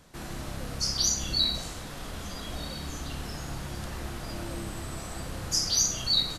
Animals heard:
Orange-billed Nightingale-Thrush